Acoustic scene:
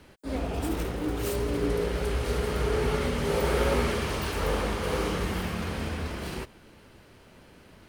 elevator